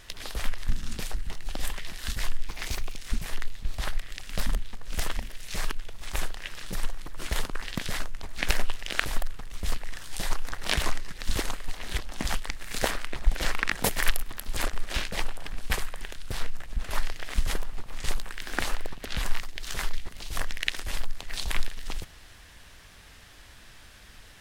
Walking o ground
Footsteps on a gravel road
foot, footsteps, gravel, ground, step, steps, walk, walking